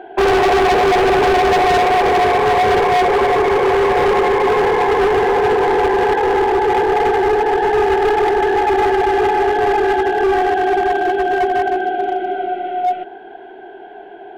Space Sweep 05
This sample is part of the “Space Sweeps” sample pack. It is a 1:16 minutes long space sweeping sound with frequency going from high till lower. Starts quite whistling and evolves from there to more layered. Created with the Windchimes Reaktor ensemble from the user library on the Native Instruments website. Afterwards pitch transposition & bending were applied, as well as convolution with airport sounds.